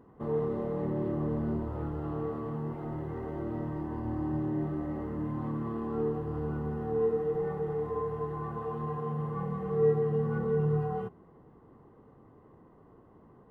Synth creature or something
oooo
acousmatic electronic experimental film sound-design
ambience, creature, synth, synths, trance, electronic